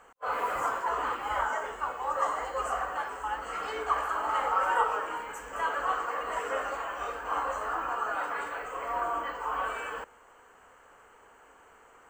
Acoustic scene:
cafe